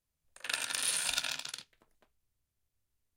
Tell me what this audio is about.
dominos in a row
A row of dominoes set up in a row and knocked over - stereo - from one side to the other.
Recorded with a Sony ECM-99 stereo microphone to SonyMD (MZ-N707).